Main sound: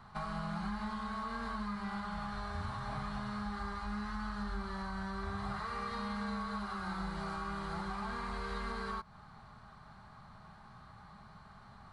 chainsaw